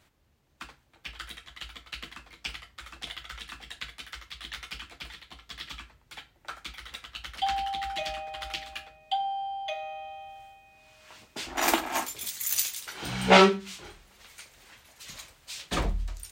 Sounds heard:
bell ringing, door open close, footsteps, keyboard typing, keychain